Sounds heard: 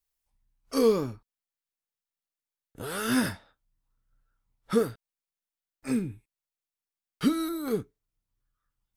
human voice